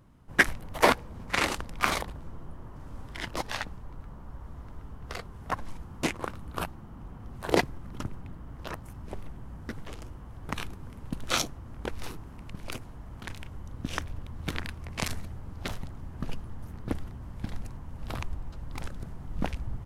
Walking on pavement with sport shoes